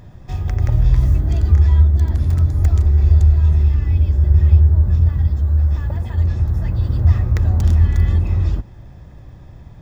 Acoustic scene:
car